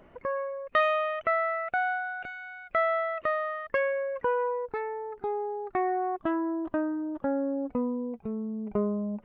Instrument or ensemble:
electric guitar